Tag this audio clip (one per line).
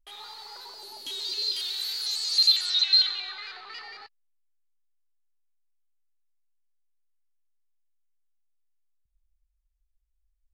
space-ships
sf
alien
outerspace